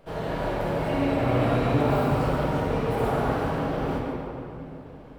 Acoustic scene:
subway station